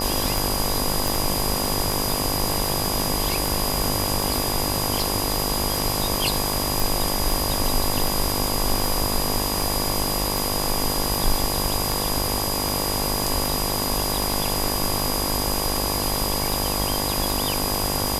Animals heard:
Hawaii Amakihi, House Finch